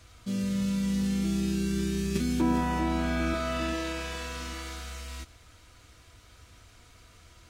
This is an impression of earth. It is created with the Clavia Nord Micro Modular and processed with a Boss SE-50. 'Earth' contains mainly harmonic elements which represent the repetitive aspects of the earth, like days, years and the place is has in the solar system. 'Earth' is affected by water, wind and fire.
ambient, elements, impression, soundscape, synthesizer, competition, earth